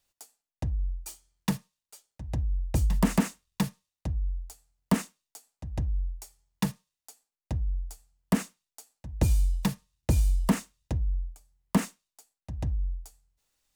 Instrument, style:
drum kit, hiphop